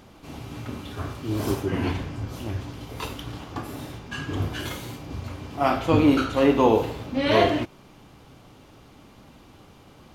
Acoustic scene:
restaurant